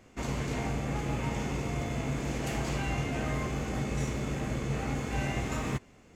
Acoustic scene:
cafe